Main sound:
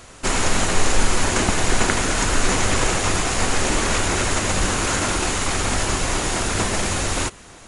rain